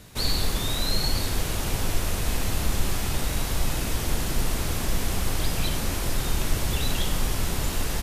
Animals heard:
Eastern Wood pewee, Red-eyed Vireo